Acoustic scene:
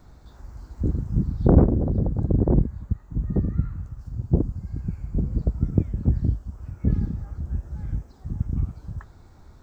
park